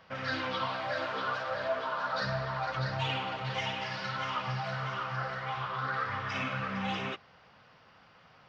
ambidextrous language
This sound is from a collection of Sound FX I created called Sounds from the Strange. These sounds were created using various efx processors such as Vocoders, Automatic filtering, Reverb, Delay and more. They are very different, weird, obscure and unique. They can be used in a wide variety of visual settings. Great for Horror Scenes, Nature, and Science Documentaries.
dark, chaotic, Different, disturbing, Unique, Efx, bright, Sound, Universe, confused, big, Space, Nature, FX, Strange, aggressive, Weird, Ufo, calm, Soundtrack, Transformational, discovery